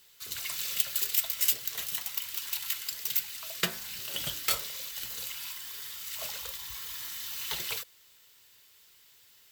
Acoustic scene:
kitchen